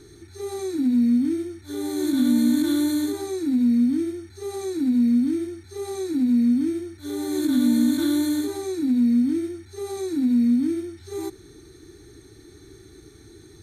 female vocal cut ups collage
parts of an a cappella cut up and rearranged, duplicated, reveresed some parts, glued and layered everything
polyphonic, ups, experimental, samples, layered-vocals, singing, voice, vocals, cut, vocal, female